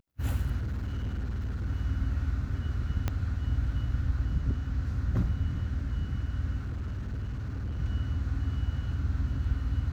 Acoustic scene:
residential area